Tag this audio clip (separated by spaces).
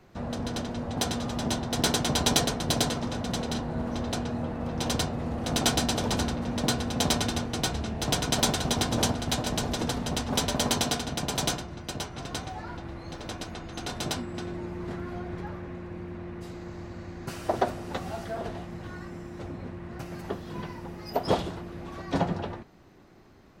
window urban bus city transantiago traffic glass rattle